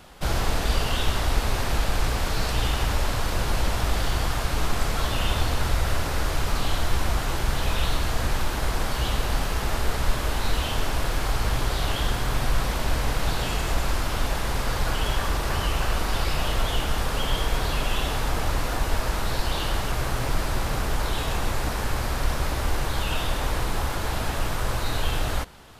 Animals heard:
Red-eyed Vireo, Scarlet Tanager